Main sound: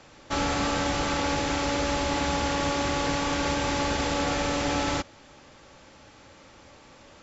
fan